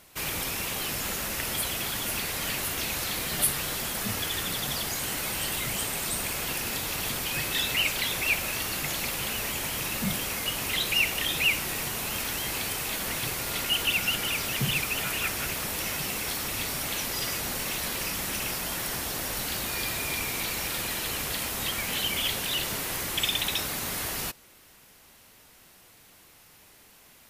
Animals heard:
African Thrush, Common Bulbul